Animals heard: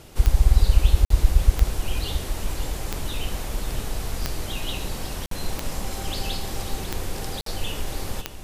Red-eyed Vireo